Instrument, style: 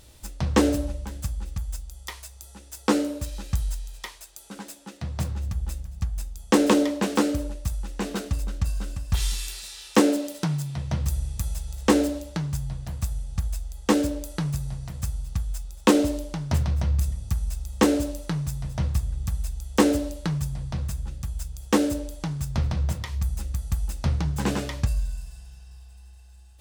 drum kit, afrocuban